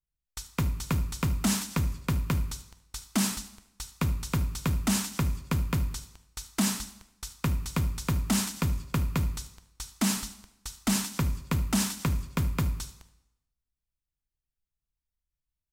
dubstep loop epic 140BPM
140BPM, loop, epic, dubstep